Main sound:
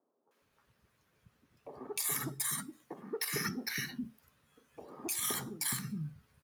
cough